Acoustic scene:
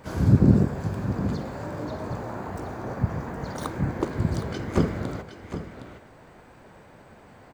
street